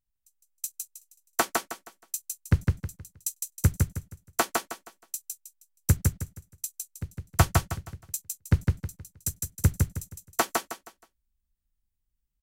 SMG Loop Drum Kit 1 Mixed 80 BPM 0021
80-BPM, kick-hat-snare